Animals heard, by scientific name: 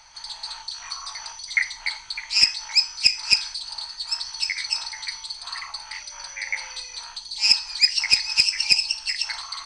Dendropsophus minutus, Dendropsophus nanus, Phyllomedusa sauvagii, Physalaemus albonotatus, Pithecopus azureus, Scinax fuscovarius